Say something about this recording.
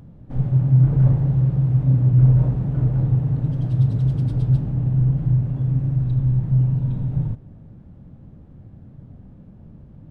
Subway rubbles overhead
Subway train approaches rumbles overhead on concrete trestle bridge. Birds singing, city hum BG.
birds, bridge, field-recording, rumble, subway, train